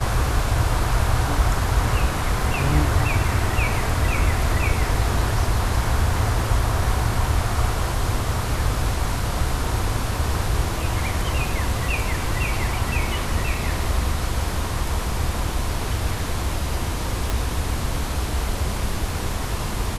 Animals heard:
Northern Cardinal